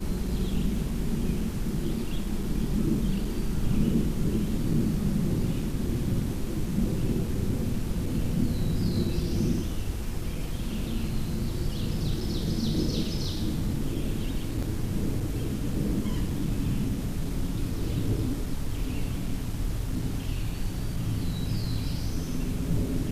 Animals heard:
Black-throated Blue Warbler, Black-throated Green Warbler, Ovenbird, Red-eyed Vireo